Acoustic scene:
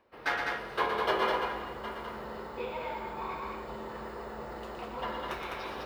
elevator